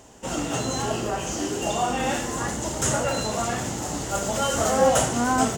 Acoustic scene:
subway station